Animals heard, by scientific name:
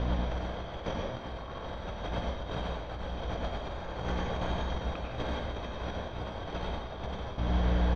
Phyllomedusa distincta